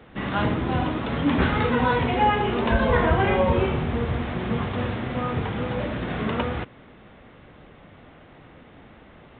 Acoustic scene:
restaurant